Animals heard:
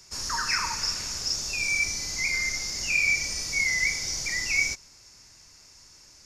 Black-faced Antthrush, Hauxwell's Thrush, Thrush-like Wren